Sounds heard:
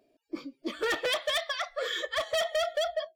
laughter, human voice